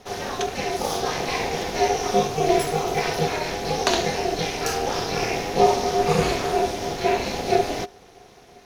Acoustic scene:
restaurant